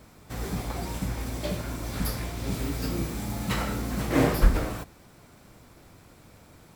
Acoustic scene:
cafe